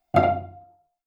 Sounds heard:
bowed string instrument, musical instrument, music